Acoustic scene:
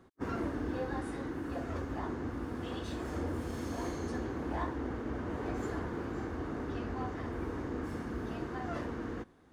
subway